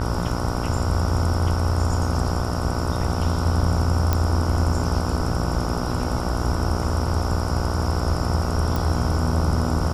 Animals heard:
Black-capped Chickadee, Common Grackle